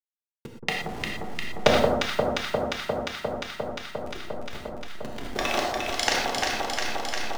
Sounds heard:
wardrobe drawer open close